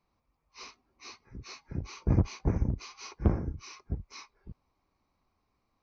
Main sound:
sniff